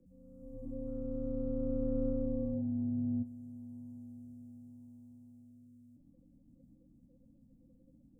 tubular system E1
This sample is part of the "K5005 multisample 11 tubular system" sample
pack. It is a multisample to import into your favorite sampler. It is a
tubular bell sound with quite some varying pitches. In the sample pack
there are 16 samples evenly spread across 5 octaves (C1 till C6). The
note in the sample name (C, E or G#) does not indicate the pitch of the
sound. The sound was created with the K5005 ensemble from the user
library of Reaktor. After that normalizing and fades were applied within Cubase SX.
bell, experimental, multisample, reaktor, tubular